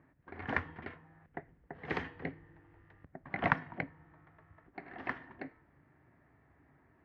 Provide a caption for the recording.
Toaster Start, A
Raw audio of starting a toaster recorded from four different perspectives.
An example of how you might credit is by putting this in the description/credits:
The sound was recorded using a "H1 Zoom V2 recorder" on 17th April 2016.
start, toast, toaster, up